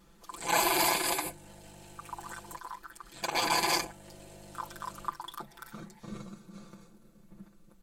ekspres potwor monster
That's how my coffee express sounds like while cleaning. Something like lord Vader, don't you think?
ZOOM h5
coffee-express, puff, scary-breath